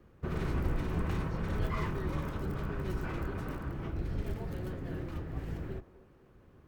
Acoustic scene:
bus